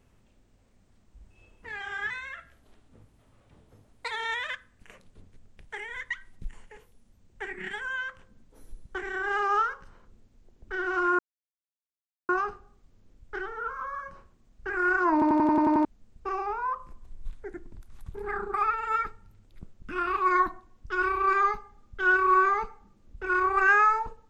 my cat uses to sing at night. this is a recording of it, maybe its an important message.